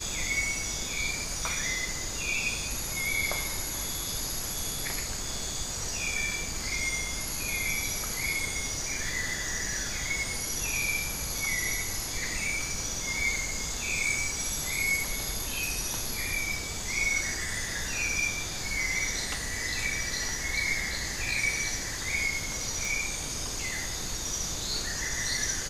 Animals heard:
Amazonian Barred-Woodcreeper, Cinnamon-throated Woodcreeper, White-necked Thrush